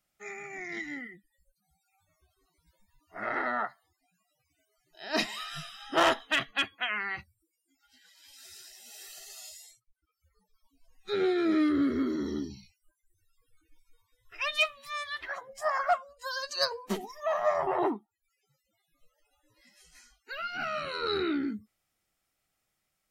angry noises
me making sounds of anger and frustration, just in case I may need them for cartoons or what not. I'm a girl by the way